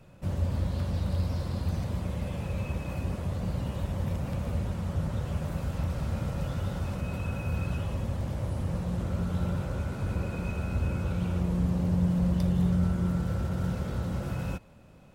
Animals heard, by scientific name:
Magicicada septendecim